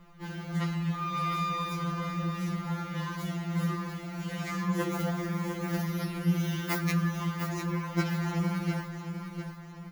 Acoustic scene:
cafe